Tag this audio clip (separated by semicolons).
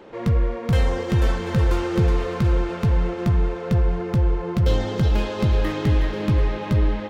ambieant; loop